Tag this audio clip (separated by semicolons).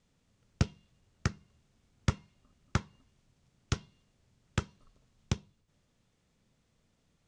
basketball; bounce; bouncing